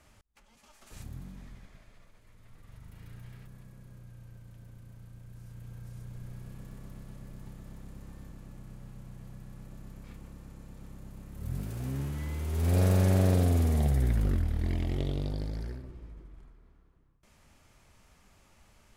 Auto motor arrancar/car start engine
Arranque de un auto Neón customizado
drive, motor, car, auto, engine, vehicle, start, automobile, arrancar